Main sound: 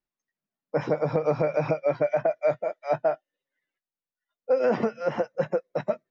cough